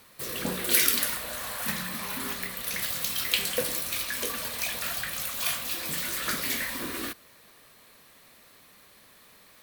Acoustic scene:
restroom